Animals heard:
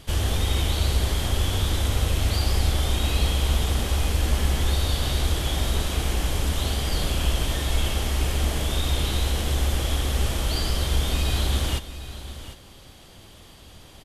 Eastern Wood-Pewee, unidentified bird